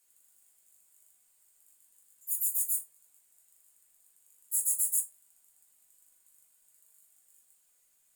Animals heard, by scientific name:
Phyllomimus inversus